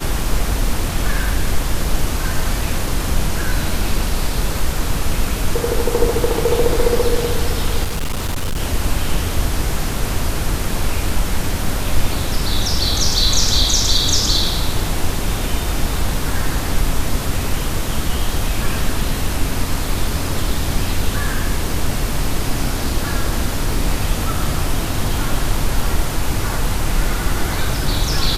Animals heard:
American Crow, Ovenbird, Pileated Woodpecker